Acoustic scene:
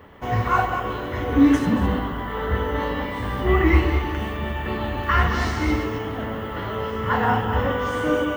park